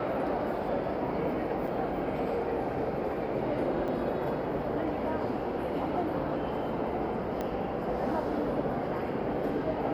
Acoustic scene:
crowded indoor